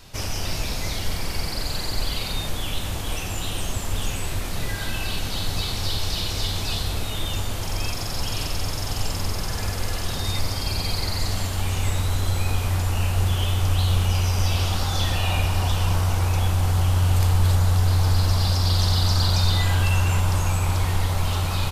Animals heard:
Black-capped Chickadee, Blackburnian Warbler, Chestnut-sided Warbler, Eastern Wood pewee, Ovenbird, Pine Warbler, Red Squirrel, Rose-breasted Grosbeak, Scarlet Tanager, Wood Thrush